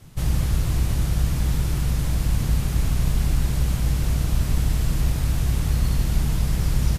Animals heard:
Black-throated Green Warbler, Blackburnian Warbler